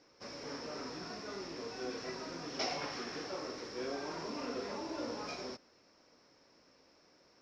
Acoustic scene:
crowded indoor